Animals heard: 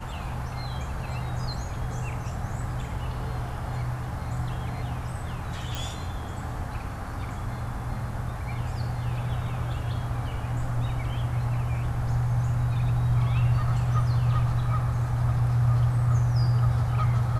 Blue Jay, Canada Goose, Common Grackle, Gray Catbird, Tufted Titmouse